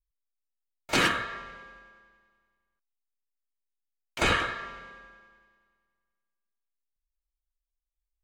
Steel Spring Bear Trap
Hard Hit metallic bear spring trap clamps shut
Close, Shut, Trap, Bear